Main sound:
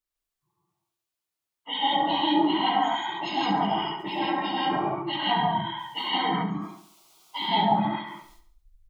cough